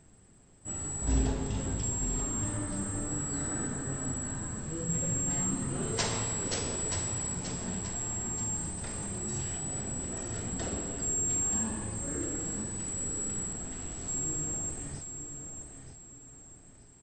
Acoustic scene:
cafe